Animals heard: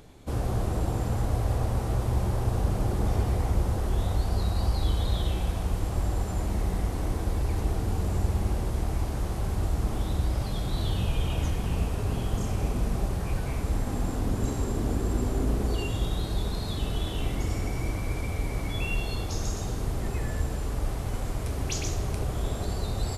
Cedar Waxwing, Veery, Wood Thrush